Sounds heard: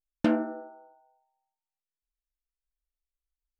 snare drum, drum, percussion, musical instrument, music